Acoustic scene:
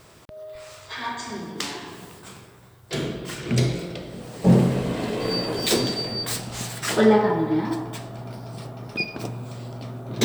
elevator